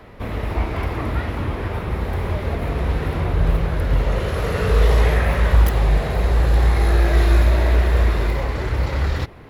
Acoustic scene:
residential area